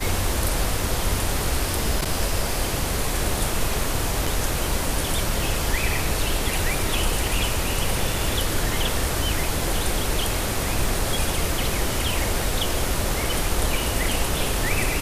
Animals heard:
Black-headed Grosbeak